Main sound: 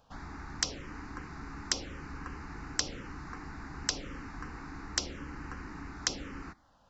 valve